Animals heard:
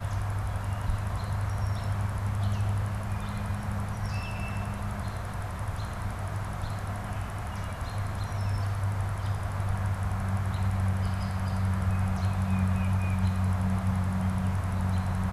Red-winged Blackbird, Tufted Titmouse